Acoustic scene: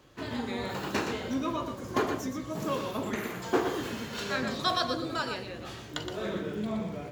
restaurant